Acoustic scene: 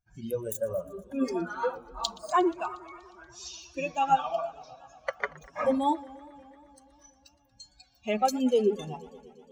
restaurant